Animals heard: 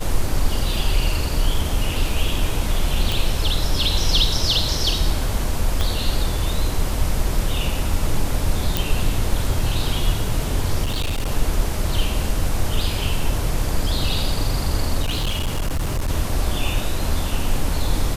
Eastern Wood pewee, Ovenbird, Pine Warbler, Red-eyed Vireo